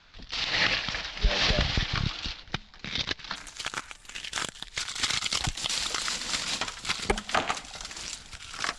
I recorded this sound back in 2002. Moving ice around with our arms. Some talking from my friend and I a little.
crunching, ice, sturring, mixing